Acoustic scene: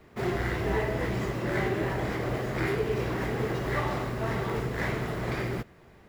crowded indoor